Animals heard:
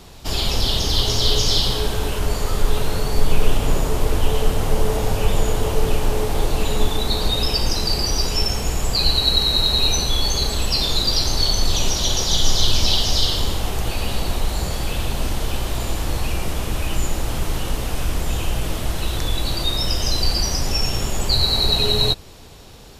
American Crow, Black-capped Chickadee, Eastern Wood pewee, Ovenbird, Red-eyed Vireo, Winter Wren